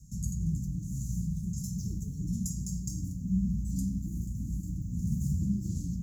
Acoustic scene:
restaurant